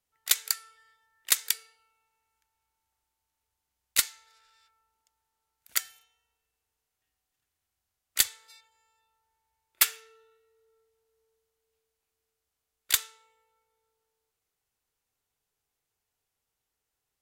One of my Zapper lightguns, an accessory of the Nintendo Entertainment System. I tried to give a variety of trigger pulls.
Recorded with a CAD GXL2200 microphone.
nintendo, trigger